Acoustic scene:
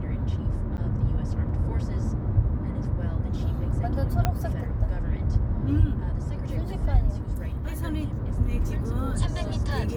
car